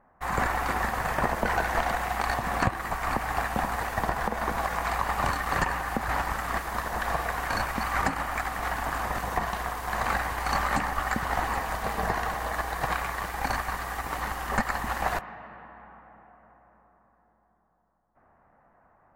Merry Christmas
50 jingle bells in a carton, with a contact mic attached, slowly rotated.